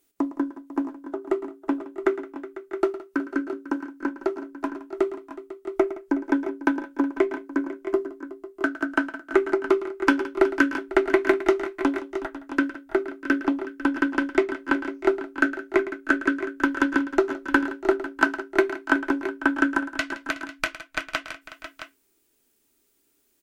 A wooden Guatemalan drum being played clunkily.
drum, Guatemalan, improvised, percussion, rhythm, wood